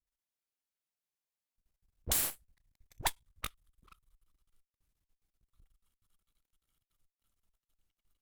Can Open
Opening can with hand
open, soda, can, drink